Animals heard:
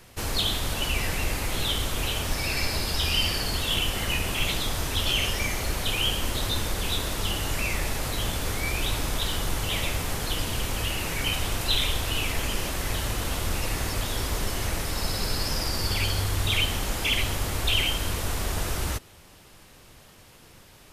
American Robin, Hermit Warbler, Orange-crowned Warbler, Western Tanager